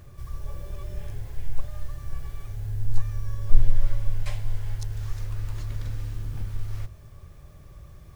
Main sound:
mosquito